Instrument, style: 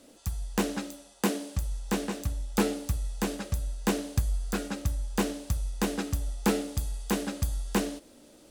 drum kit, rock